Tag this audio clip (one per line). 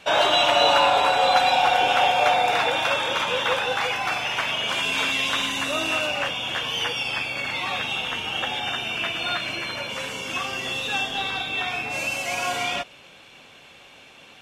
against
people
whistle